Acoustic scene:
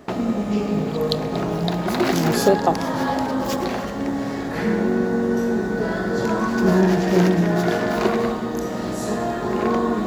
cafe